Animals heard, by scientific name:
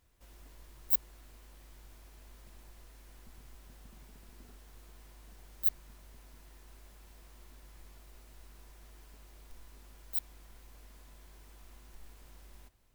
Phaneroptera falcata